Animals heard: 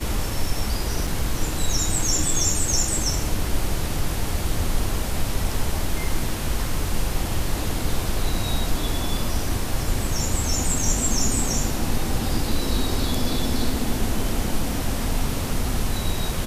Black-and-white Warbler, Black-capped Chickadee, Black-throated Green Warbler, Blue Jay, Ovenbird